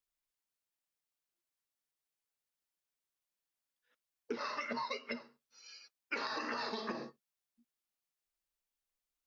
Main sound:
cough